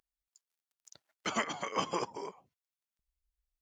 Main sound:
cough